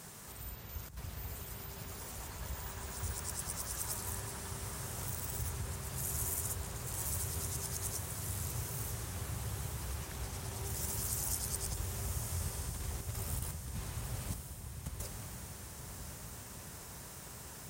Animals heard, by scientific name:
Pseudochorthippus parallelus